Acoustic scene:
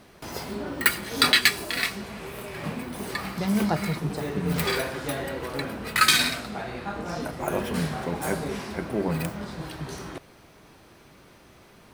crowded indoor